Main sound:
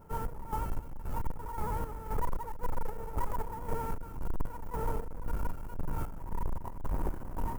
mosquito